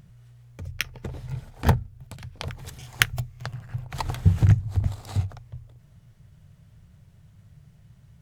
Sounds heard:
drawer open or close, domestic sounds and home sounds